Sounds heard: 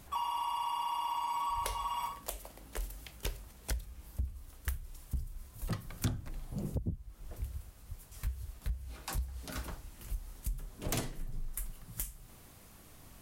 bell ringing, door open close, footsteps